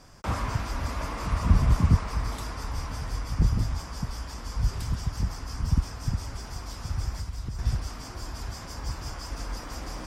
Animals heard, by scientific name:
Cicada orni